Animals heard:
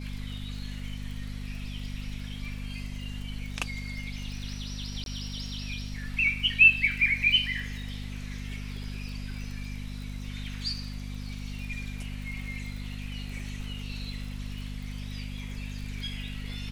Apapane, Hawaii Amakihi, Iiwi, Omao, Red-billed Leiothrix